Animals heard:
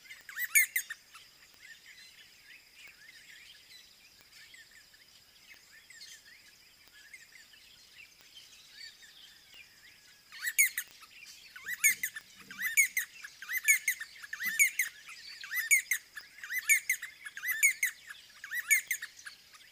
D'Arnaud's Barbet